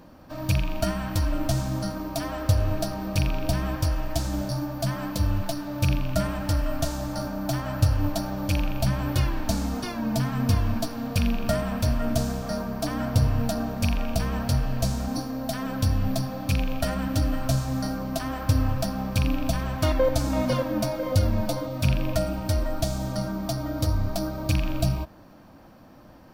Ambient electronic music 001
Ambient electronic music.
Synths:Ableton live,silenth1,synth1
dark, soundscape, synth, music, noise, ambience, atmosphere, cinematic